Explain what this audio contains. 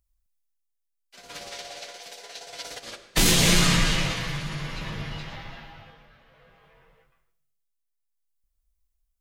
Large Laser Cannon
Effect, Laser, Mass